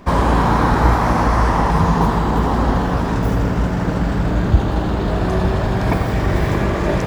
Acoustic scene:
street